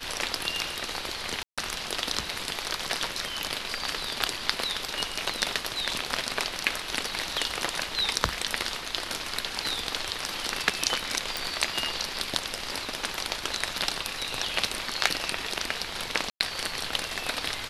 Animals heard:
Apapane, Red-billed Leiothrix